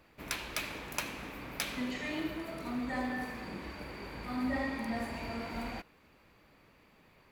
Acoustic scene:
subway station